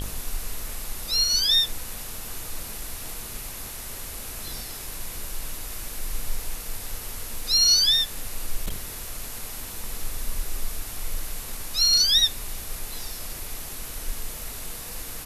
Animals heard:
Hawaii Amakihi